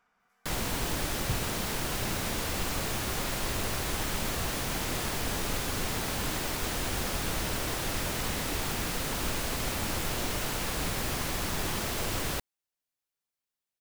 run of the mill Suspense/Horror background music. Have fun with it!Made using FL Studio 11 using samples from MusicRadar's 1000 Sample Pack and internal synths/mixing plugins.
ambience, atmosphere, background, cinematic, horror, movie, music, suspense